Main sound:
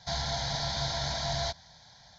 fan